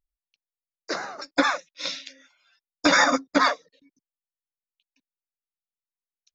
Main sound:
cough